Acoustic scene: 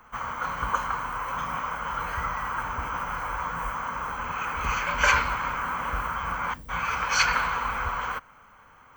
park